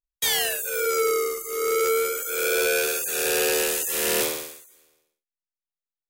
Harsh FM World 3
ΑΤΤΕΝΤΙΟΝ: really harsh noises! Lower your volume!
Harsh, metallic, industrial sample, 2 bars long at 120 bpm with a little release, dry. Created with a Yamaha DX-100